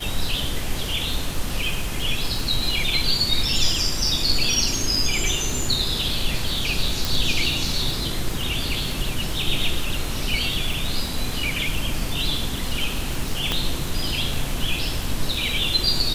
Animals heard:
Eastern Wood pewee, Ovenbird, Red-eyed Vireo, Winter Wren